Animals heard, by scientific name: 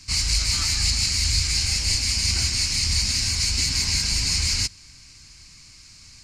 Cicada orni